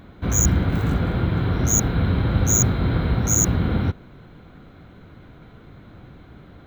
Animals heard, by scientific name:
Miogryllus verticalis